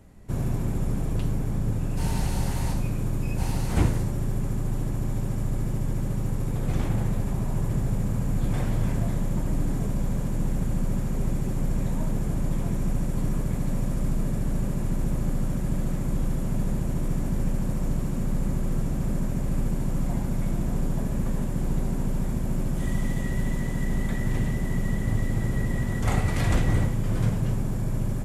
Travelling on the London Underground, Victoria Line,continues from where the last sample in this going to Brixton pack left off.